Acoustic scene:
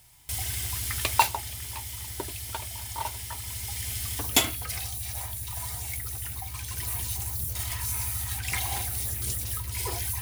kitchen